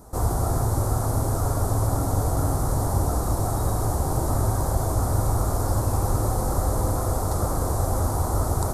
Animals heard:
American Crow